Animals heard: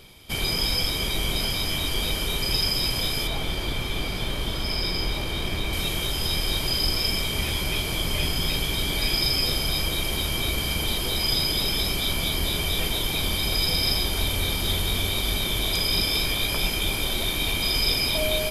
unidentified bird